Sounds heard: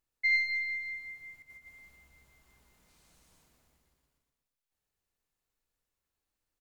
wind chime, chime, bell